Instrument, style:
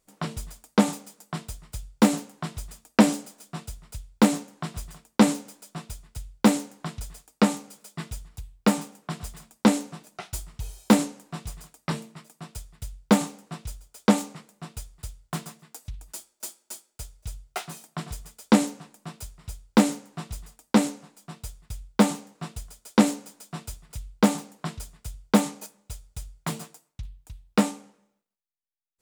drum kit, latin